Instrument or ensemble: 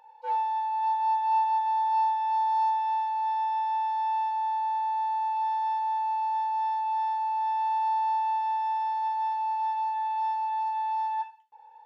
baroque tenor recorder